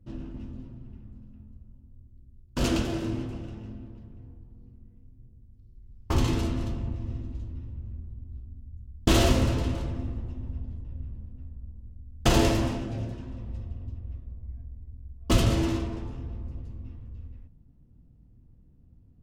TH SFX - Rattling metal hits
Playing with a noisy metal shelf to get a bunch of different sounds. Recorded with a Rode NTG3 shotgun mic into a Zoom F8 field recorder.
Rode-NTG3, Explosion, metal-grinding, Hit, impact, Zoom-F8